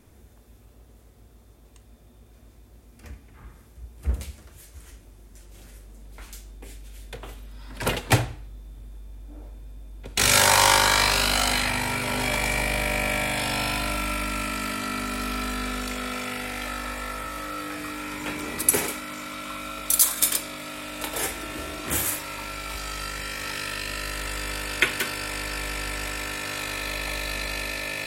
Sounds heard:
coffee machine, cutlery dishes, footsteps, wardrobe drawer open close